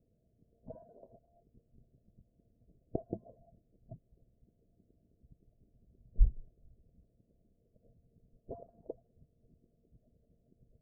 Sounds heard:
shatter, glass